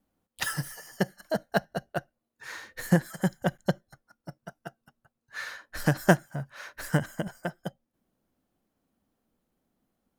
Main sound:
laughter